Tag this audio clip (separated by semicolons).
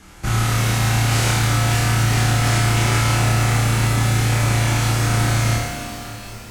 field-recording; gun; wind; birds; plane